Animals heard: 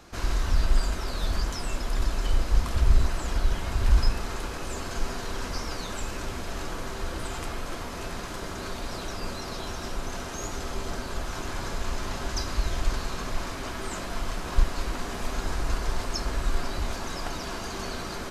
Rufous-collared Sparrow